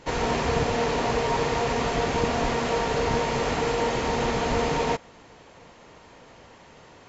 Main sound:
fan